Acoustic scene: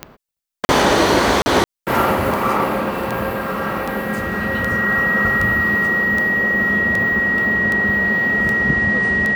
subway station